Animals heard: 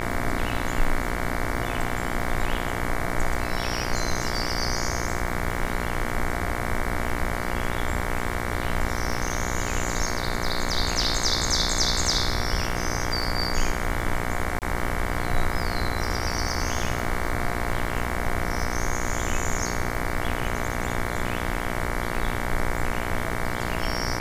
Black-throated Blue Warbler, Black-throated Green Warbler, Northern Parula, Ovenbird, Red-eyed Vireo